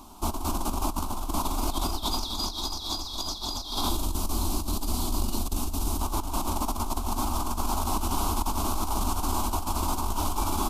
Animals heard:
Ovenbird